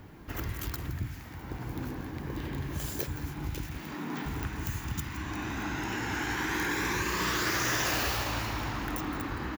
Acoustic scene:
street